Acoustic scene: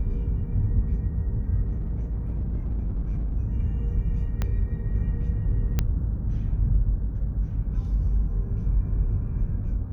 car